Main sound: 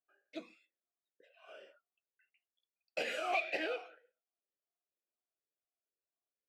cough